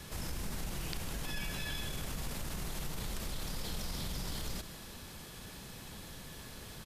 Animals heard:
Blue Jay, Ovenbird, Unknown Mammal